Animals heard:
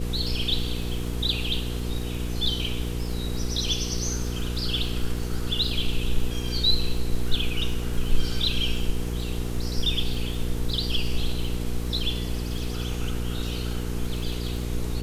American Crow, Black-throated Blue Warbler, Blue Jay, Red-eyed Vireo